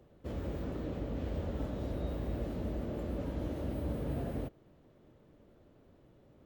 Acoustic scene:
subway station